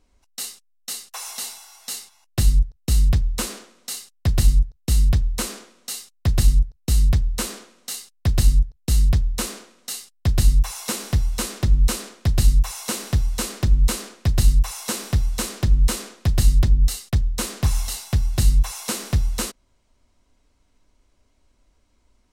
I created these perfect Drum Beat/loops using my Yamaha PSR463 Synthesizer, my ZoomR8 portable Studio, Hydrogen, Electric Drums and Audacity.
trap, rhythm, rap, techno, hip, Drum, dub, house, club, music, rock, beat, jazz, edm, loop, hop, step, bpm, hydrogen